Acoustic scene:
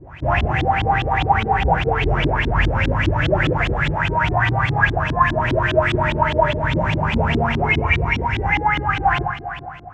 street